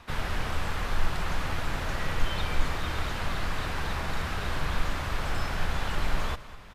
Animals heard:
Hermit Thrush